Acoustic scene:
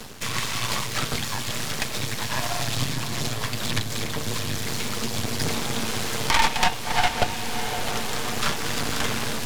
kitchen